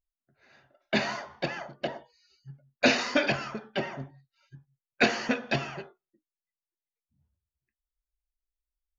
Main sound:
cough